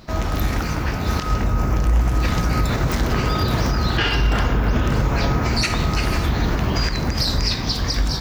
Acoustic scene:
park